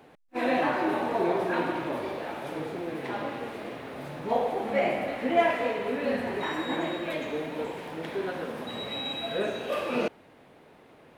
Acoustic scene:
subway station